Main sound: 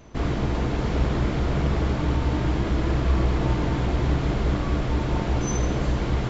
fan